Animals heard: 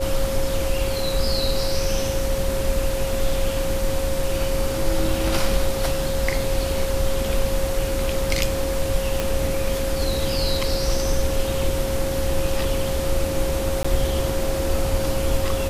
Black-throated Blue Warbler, Red-eyed Vireo